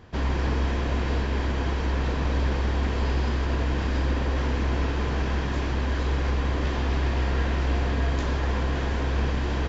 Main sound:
fan